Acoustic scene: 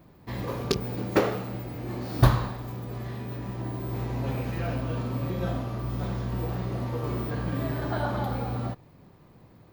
cafe